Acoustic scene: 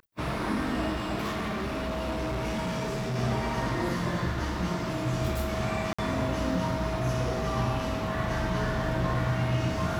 cafe